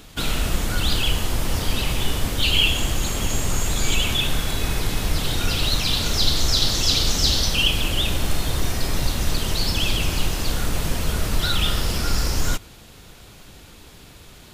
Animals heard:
American Crow, Black-and-white Warbler, Black-throated Blue Warbler, Hermit Thrush, Ovenbird, Red-eyed Vireo